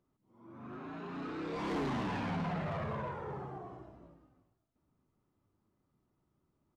ship flyby 2
Starship flying by. made in fl studio.
sci-fi, spaceship, whoosh